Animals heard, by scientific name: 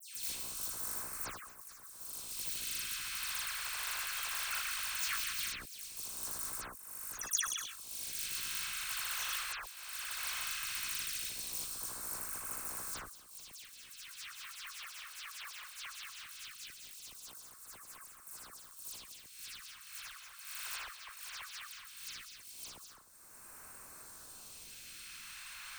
Poecilimon mytilenensis